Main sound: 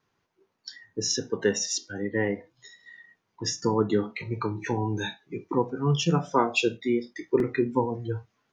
sigh